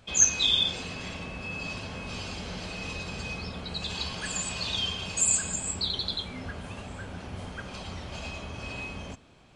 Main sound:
power saw